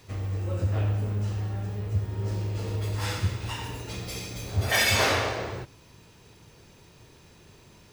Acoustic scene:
cafe